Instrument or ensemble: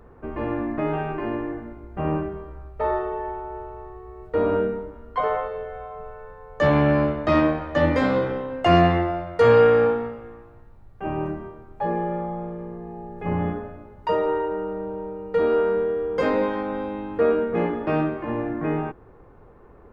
solo piano